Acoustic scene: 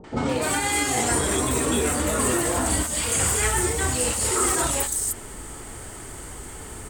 restaurant